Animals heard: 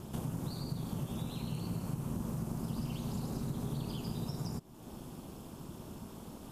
Eastern Wood pewee, Red-eyed Vireo, Winter Wren